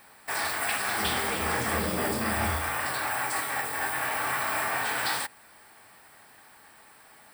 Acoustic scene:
restroom